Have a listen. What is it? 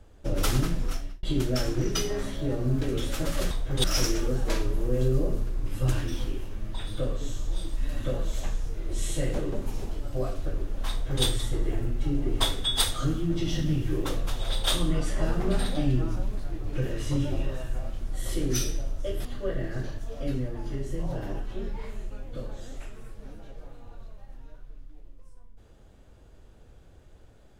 Manaus Airport
Brazil, Manaus
airport august 2002,cafeteria in the waiting lounge,computerized voice
announcing arrivals and departs of flights in Portuguese, Spanish and
English.DAT-recorder,
voice, airport, computer, loudspeaker, holiday, brazil, human